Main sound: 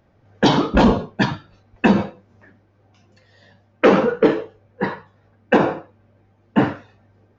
cough